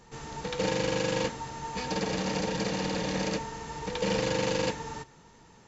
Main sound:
slide rail